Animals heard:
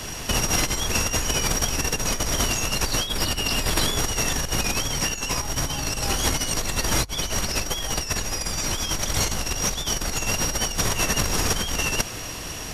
Kikuyu White-eye